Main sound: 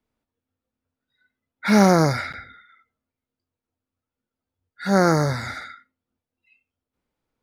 sigh